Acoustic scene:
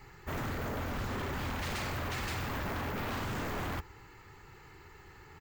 park